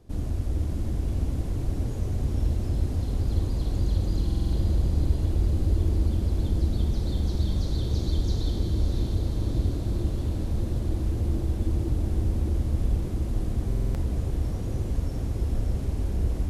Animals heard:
Ovenbird